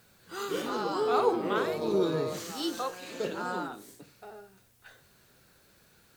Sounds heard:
crowd, gasp, human group actions, breathing, respiratory sounds